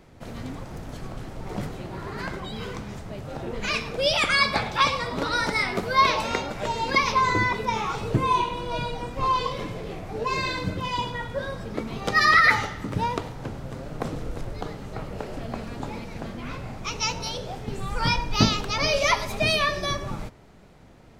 Kids playing at recess at an international school in Tokyo. They mostly speak in English but you can hear some Japanese from time to time.